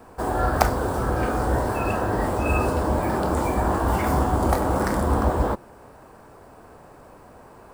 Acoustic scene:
park